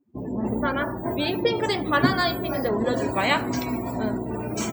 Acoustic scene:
cafe